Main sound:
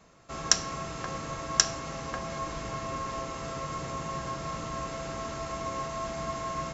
valve